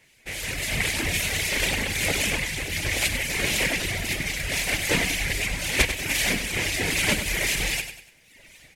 111011 - Venedig - Hilton Shuttleboot 2
On the shuttle boat from Hilton Venice to St. Marcus
venice, boat, waves